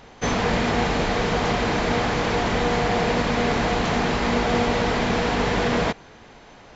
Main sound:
fan